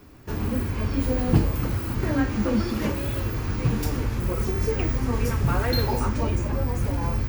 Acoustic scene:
bus